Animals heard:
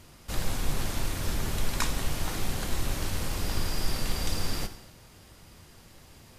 Dark-eyed Junco